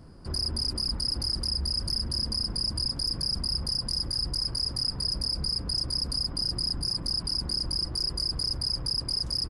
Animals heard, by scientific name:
Gryllus veletis